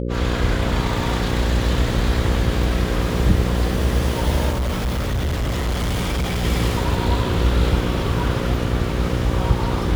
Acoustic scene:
street